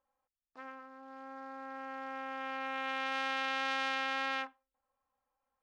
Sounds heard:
trumpet, brass instrument, musical instrument, music